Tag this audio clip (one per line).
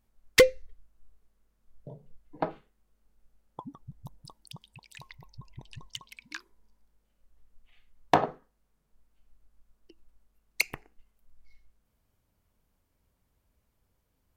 alcohol
ardbeg
bottle
drink
drinks
glass
potion
whisky